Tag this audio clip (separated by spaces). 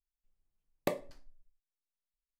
OWI cork-pop cork sfx sound-effect Champagne pop